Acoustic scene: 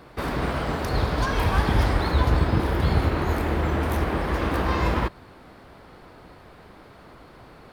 park